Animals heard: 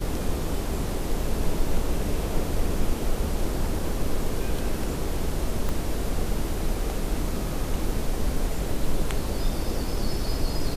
Red-breasted Nuthatch, Yellow-rumped Warbler